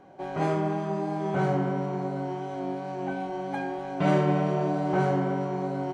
A little tune I made using FL.
If you used it pleas link me the content you used it in.
Thank you :'3
I hope this was usefull.
terror, drama, Gothic, spooky, haunted, dramatic, background-sound, phantom, creepy, bogey, suspense, atmos, thrill, terrifying